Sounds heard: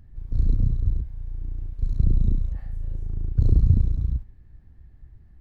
purr, cat, domestic animals and pets, animal